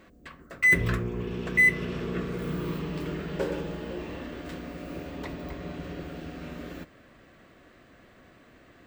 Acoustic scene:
kitchen